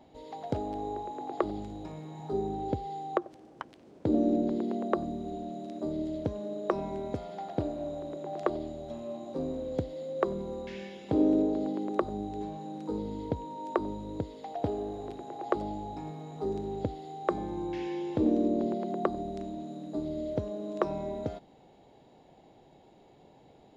Lo-fi Music Guitar (loop version)
Genre: Lo-Fi
Track: 56/100
Super relaxing lo-fi music.
guitar, loop, bass, background-music, relaxing, lo-fi, beat